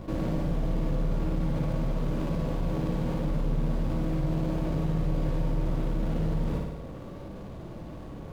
Turbine Room
This is the sound of my Sony Vaio's cooling fan. Just my Logitech USB mic turned around and pointed directly back at the computer, nothing else happening in the room. Then I ran it through Audacity. The basic track got a good dose of GVerb. This was the first of three tracks, and I gave it about 7/8s of full gain. Then I lowered the pitch almost all the way to the bottom and added that as a second track. I turned the gain up to the max on this track. Then I took another copy and shifted the pitch almost all the way up to give it a touch of electrical buzz, and added it as the third track, with the gain turned down a bit compared to the other two. The result is a lowly computer cooling fan pumped up until it becomes a big industrial fan or turbine.
fan, hum, industrial, industry, mechanical, turbine, whoosh